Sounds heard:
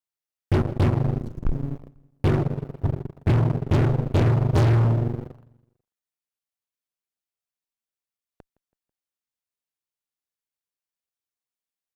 tap